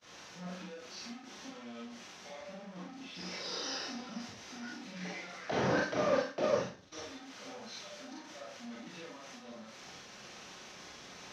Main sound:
cough